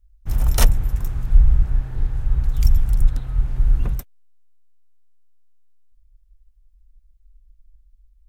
keys - car, unlocking door
Car keys, unlocking door.
car, keys, unlocking